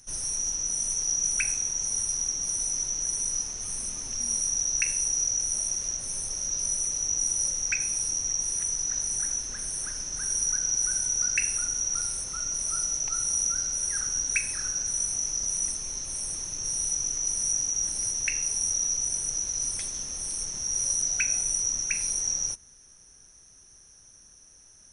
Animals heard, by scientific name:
Leptodactylus podicipinus